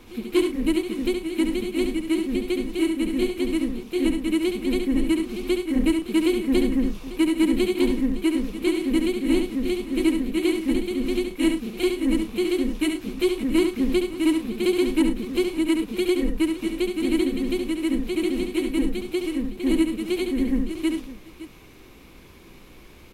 hyperprocessed elena sennheiser vocal